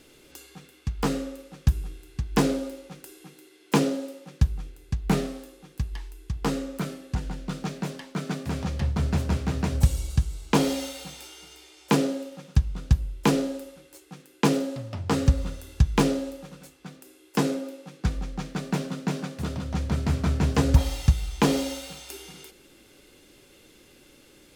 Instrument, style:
drum kit, rock